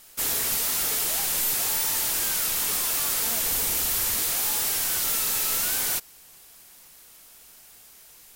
This Sound I Create This In Audacity
hi
Radio, Noise, Sound, Static, Hurricane, Warning